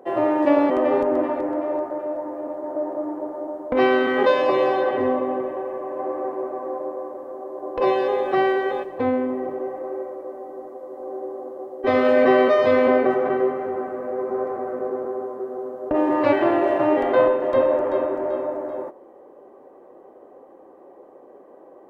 Ambient Piano Loop by Peng Punker
Piano Loop processed with Nebulae recorded into Morphagene
make-noise, morphagene, peng-punker, mgreel